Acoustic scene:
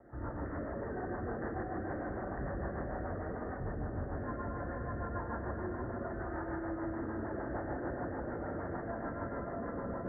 crowded indoor